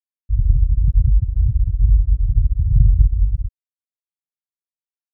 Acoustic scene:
car